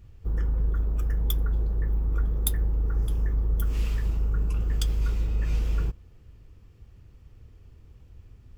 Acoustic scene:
car